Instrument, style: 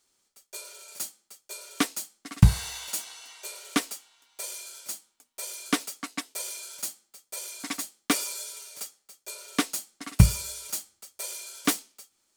drum kit, jazz